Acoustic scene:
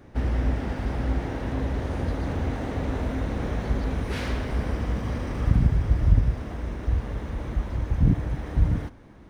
street